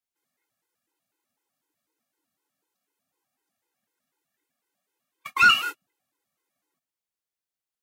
A stereo field-recording of male and female Tawny owls (Strix aluco) hooting and screeching. Recorded at subzero temperature during the spring 2010. Zoom H2 front on-board mics.